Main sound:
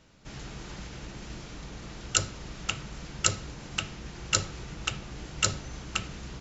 valve